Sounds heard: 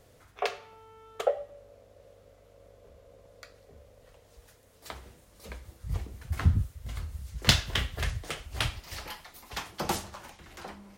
door open close, footsteps